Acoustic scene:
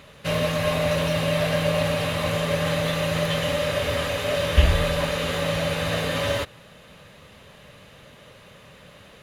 restroom